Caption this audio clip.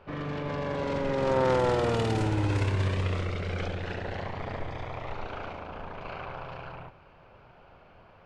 fnk bimotore beechcraft
plane, zoom, Hz, beechcraft, c-45, fnk, airplane, bimotor, h4, channels, f, 16bit, ink